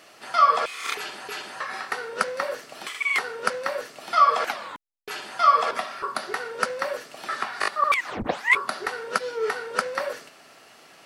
- REC 190bpm 2020-08-23 02.24.09
amen, beats, breaks, drum